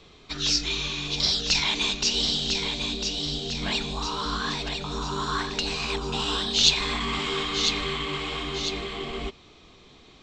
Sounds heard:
whispering, human voice